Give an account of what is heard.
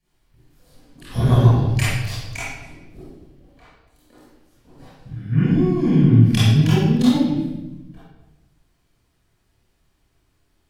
Filling the tummy with poor manners :D